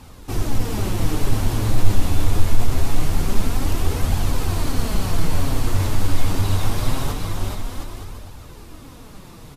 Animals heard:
Ovenbird